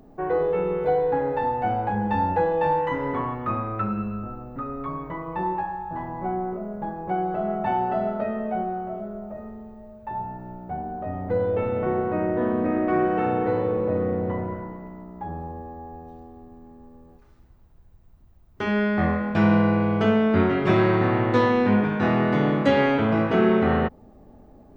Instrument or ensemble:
solo piano